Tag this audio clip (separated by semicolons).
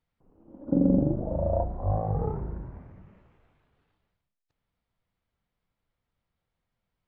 slow; horror; beast; growl; monster; scary; creature; roar; deep; growling; bass